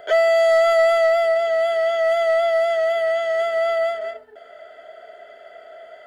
The Erhu is a chinese string instrument with two strings. Used software: audacity
Violin, Erhu, Strings